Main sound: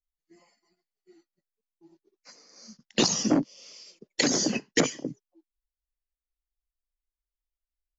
cough